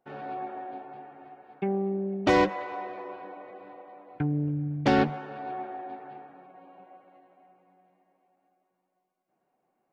Upbeat Pop Guitar Surfy Vibe [93bpm] [D Major]
free, melodic, rock, beach, guitar, electric, upbeat, loop, pop, surf, rnb